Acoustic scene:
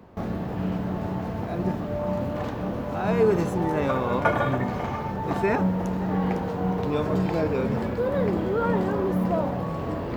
crowded indoor